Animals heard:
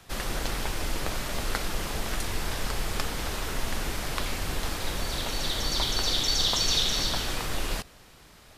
Ovenbird